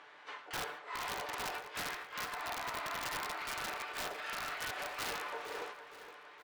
Scraping a metal bench with keys. A typical metal on metal sound.